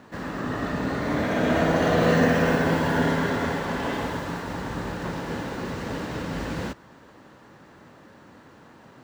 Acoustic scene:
street